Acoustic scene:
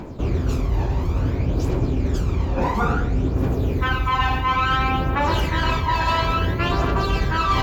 subway station